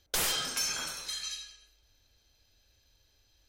40x40cm WindowGlass Carpet 2
Sound of breaking 40x40 cm window glass above carpet.
breaking, glass, window